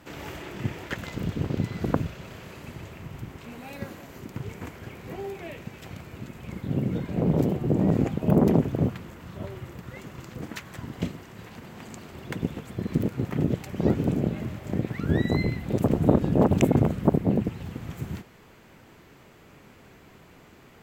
Sound Walk - Dick Nichols Park
Sound walk for Kadenze course Introduction to Sound and Acoustic Sketching. This particular walk was recorded at Dick Nichols Park in South Austin, Texas. Highlights include basketball playing, cars driving, birds chirping, some walking sound, and kids playing.
car, park, walking, shouting, kids, playground, sound-walk, playing, chirping, birds, children, kadenze, basketball